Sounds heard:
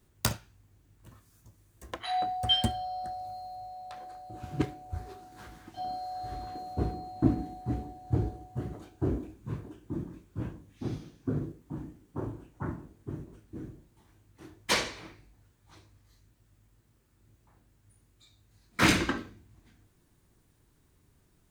bell ringing, door open close, footsteps, keyboard typing